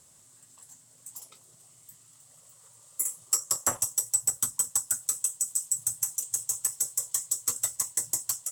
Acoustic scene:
kitchen